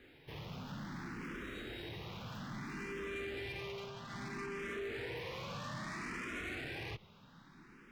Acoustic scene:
subway station